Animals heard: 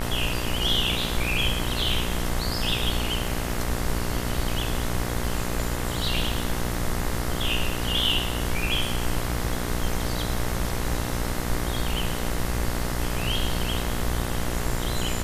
Black-and-white Warbler, Red-eyed Vireo, Scarlet Tanager